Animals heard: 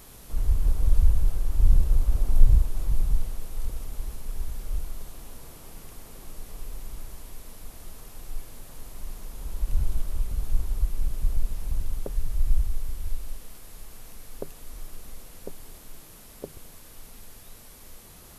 Hawaii Amakihi